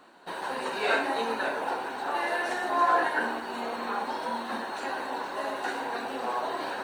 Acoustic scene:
cafe